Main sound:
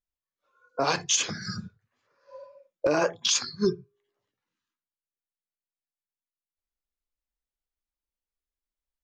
sneeze